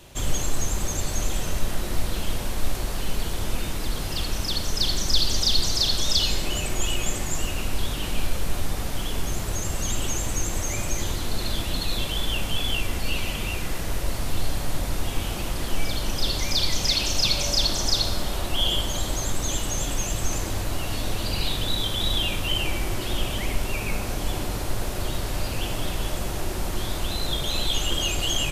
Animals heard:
Black-and-white Warbler, Ovenbird, Red-eyed Vireo, Rose-breasted Grosbeak, Veery